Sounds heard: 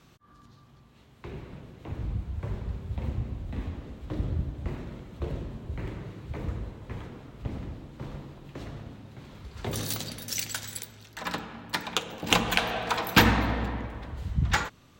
door open close, footsteps, keychain